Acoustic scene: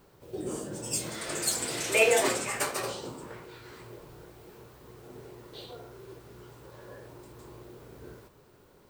elevator